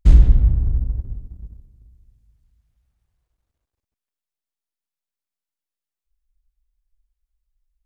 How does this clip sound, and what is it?
A short flame burst sound for use in all things combustible, for me I see it being used for background noises of furnaces or perhaps fire-related forms of industry. Mainly experimented with carbon dioxide expulsions out of cans, using plugin effects in different positions (as these change the input of those effects in the final mix - it can affect it in different ways).
burst, effect, explosive, fire, flame, heat, sfx, soda, soft, sound, temperature, warm, wispy